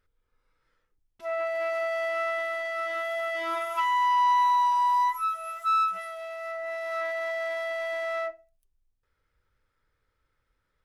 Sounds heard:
wind instrument and woodwind instrument, musical instrument, music